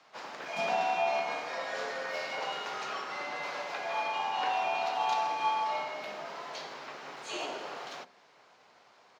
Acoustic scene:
subway station